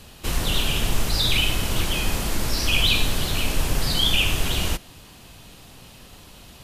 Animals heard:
Red-eyed Vireo